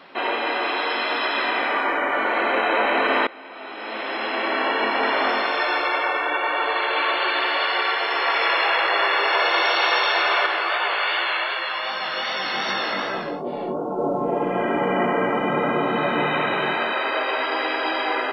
1998 texture generated with "Mushroom."